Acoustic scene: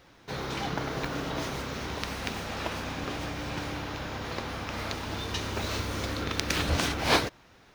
elevator